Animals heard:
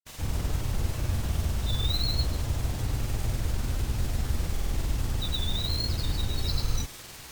Eastern Wood pewee, Winter Wren